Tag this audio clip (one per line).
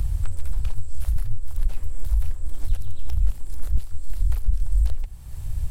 grass
crunch
footstep
gravel
walking
footsteps